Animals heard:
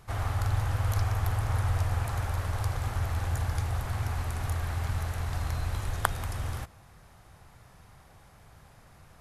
Black-capped Chickadee